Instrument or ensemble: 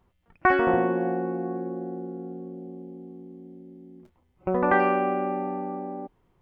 electric guitar